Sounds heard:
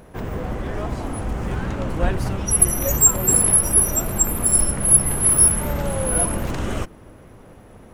car, motor vehicle (road), vehicle